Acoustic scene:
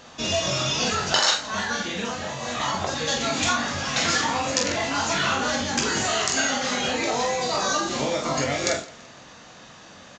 restaurant